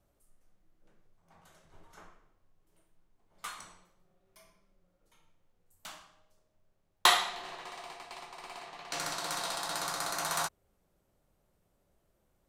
Heavy door squeak, recorded with Sony PCM-D50
door, squeak, wood